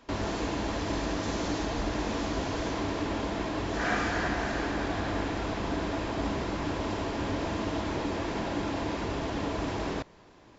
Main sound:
fan